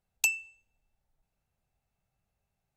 Ting sound from a coffee cup
A short sample of a metal spoon hitting a coffee cup resulting in a TING! (or DING!) sound. Recorded with a Sony PCM-M10
pottery, stereo, earthen, recording, cup, coffee-cup